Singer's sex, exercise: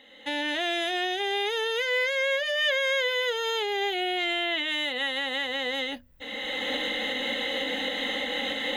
female, scales